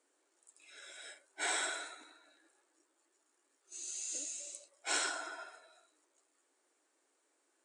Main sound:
sigh